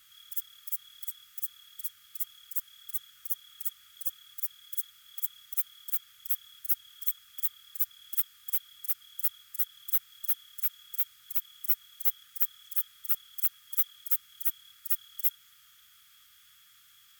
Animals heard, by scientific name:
Thyreonotus corsicus